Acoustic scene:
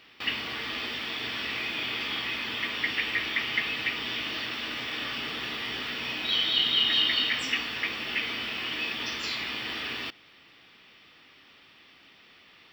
park